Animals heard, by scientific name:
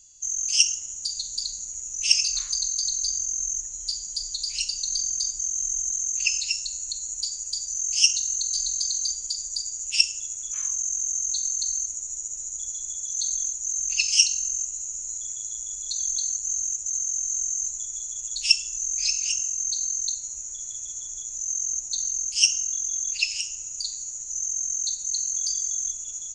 Dendropsophus minutus, Dendropsophus nanus, Scinax fuscovarius